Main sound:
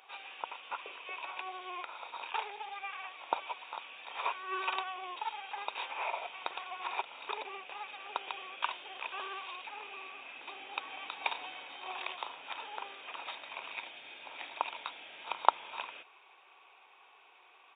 mosquito